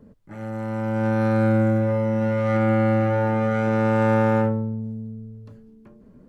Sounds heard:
bowed string instrument, musical instrument, music